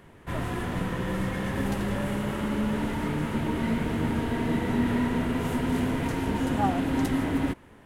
Paris Métro Line 14 ride between two stations (II)
This is a recording of a trip between the Pyramides and Madeleine stations on line 14 of the Paris Métro (subway). Line 14 was opened in 1998 and is fully automated (driverless). It uses MP 89 CA rubber-tired trainsets (heard in this recording).
This recording differs from my other recording of the same line in that you can hear more conversation on board, the departure and arrival of two trains overlap at the beginning, and the stations are different (in particular, the arrival station is not the terminus of the line as in the other recording, so the terminus announcements are absent).
Doors and glass barriers equip the platforms at each station in order to prevent anyone from falling onto the tracks.
Approximate event times in this recording are as follows:
00:07 A train enters the station from right to left on the opposite platform.
00:27 Doors open.
00:41 Door closure warning buzzer sounds, and doors close.
00:49 Brake release.
field-recording, mtro, paris, subway, trains